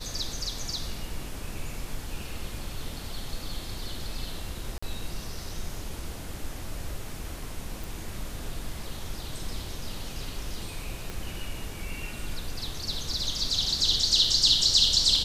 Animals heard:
American Robin, Black-throated Blue Warbler, Ovenbird